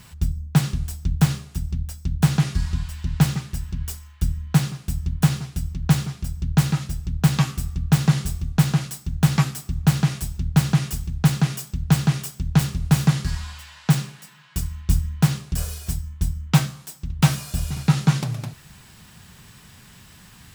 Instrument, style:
drum kit, rock